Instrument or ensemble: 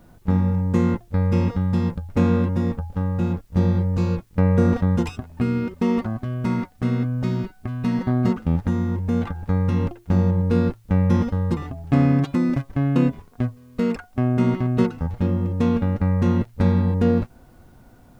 acoustic guitar